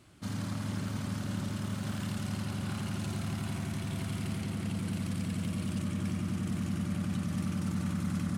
Recorded by ZOOM H4 in summer 2011 (Radawiec)